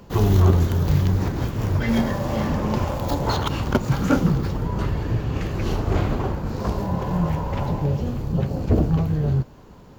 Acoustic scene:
elevator